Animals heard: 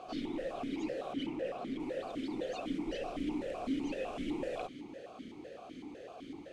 Hawaii Amakihi